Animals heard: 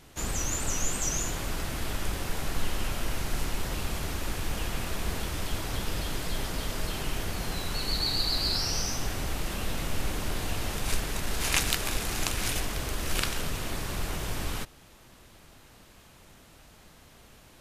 Black-and-white Warbler, Black-throated Blue Warbler, Ovenbird